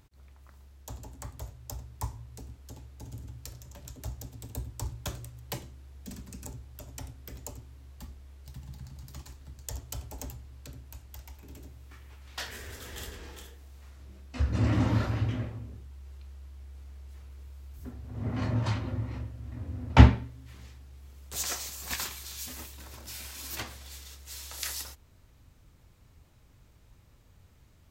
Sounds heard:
footsteps, keyboard typing, wardrobe drawer open close